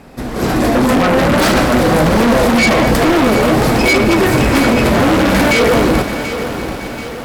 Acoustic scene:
crowded indoor